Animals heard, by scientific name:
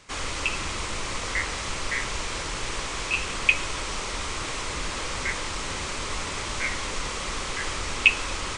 Boana bischoffi, Sphaenorhynchus surdus